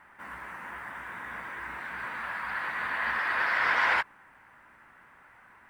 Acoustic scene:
street